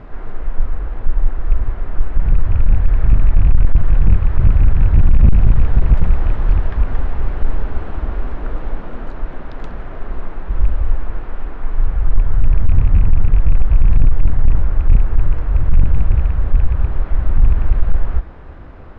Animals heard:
Black-throated Blue Warbler